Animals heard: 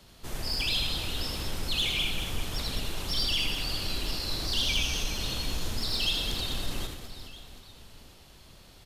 Black-throated Blue Warbler, Black-throated Green Warbler, Red-eyed Vireo